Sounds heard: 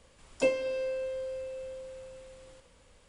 piano, keyboard (musical), musical instrument, music